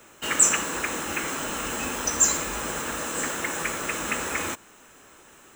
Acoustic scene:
park